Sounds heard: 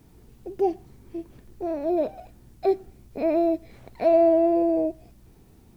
speech, human voice